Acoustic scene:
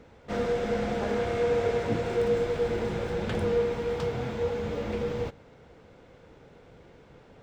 subway